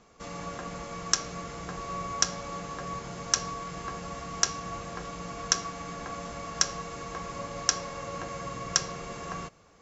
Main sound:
valve